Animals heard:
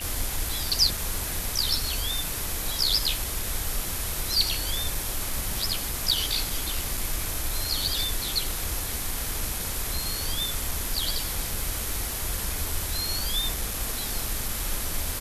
Eurasian Skylark, Hawaii Amakihi